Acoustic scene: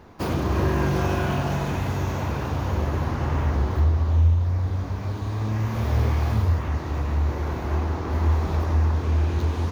street